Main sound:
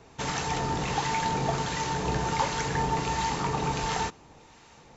pump